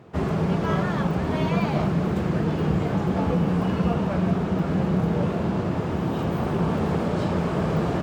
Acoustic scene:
subway station